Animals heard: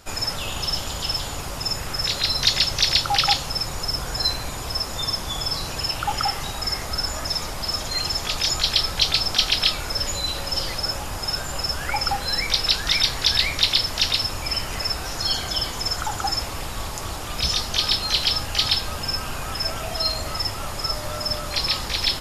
Gray-backed Camaroptera